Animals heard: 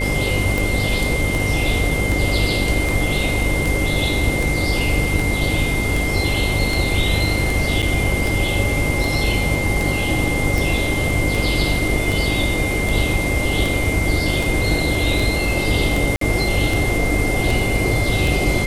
Eastern Wood-Pewee, Red-eyed Vireo